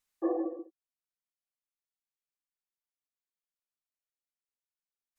imaginary sound of a UFO passing by,
or anything falling from the sky.
laser, sci-fi, ufo